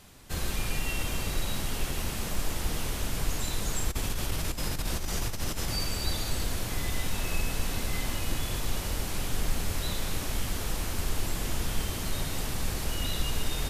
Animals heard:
Black-throated Green Warbler, Blackburnian Warbler, Blue-headed Vireo, Hermit Thrush